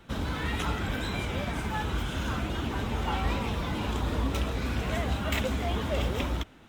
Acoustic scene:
park